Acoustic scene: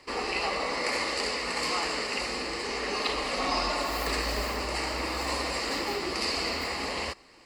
subway station